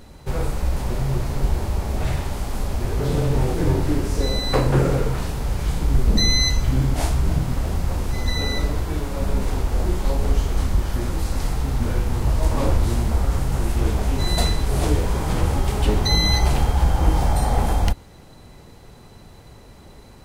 Office and UPS sounds 4
Suddenly electricity was lost in the office and UPS start to squeak.
Recorded 2012-09-28 03:15 pm.
AB-stereo
squeak, UPS-sound